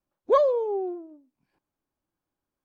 Whohoo vocal scream mario